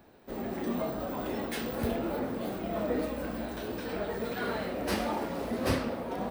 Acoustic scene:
crowded indoor